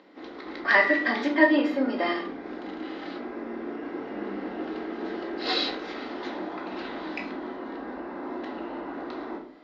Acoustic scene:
car